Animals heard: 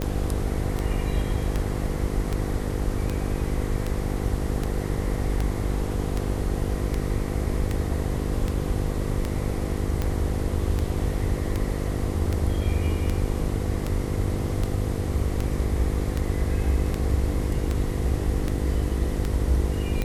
Wood Thrush